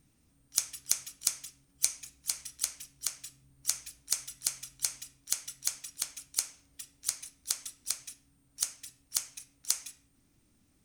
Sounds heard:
scissors, domestic sounds and home sounds